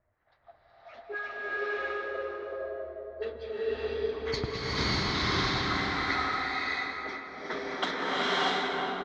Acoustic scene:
elevator